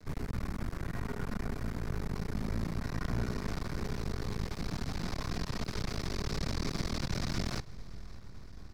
Sunday afternoon in September, a backyard in the middle of town, the AEVOX IE-M stereo microphone and the Sharp Minidisk MD-DR 470H player and what do you get?: This Track!